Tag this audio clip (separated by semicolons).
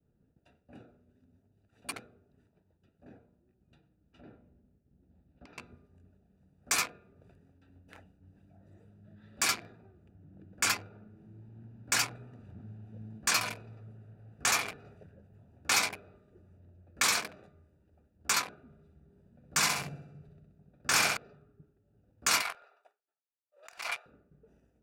field-recording; Paris; snaps; sonic; TCR